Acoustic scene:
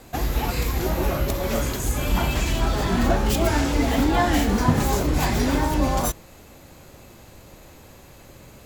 restaurant